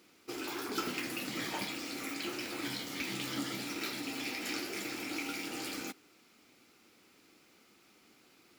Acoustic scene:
restroom